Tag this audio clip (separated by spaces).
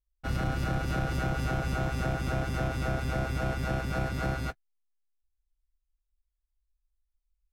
110 bass beat bpm club dance dub dub-step dubstep effect electro electronic lfo loop noise porn-core processed rave Skrillex sound sub synth synthesizer techno trance wah wobble wub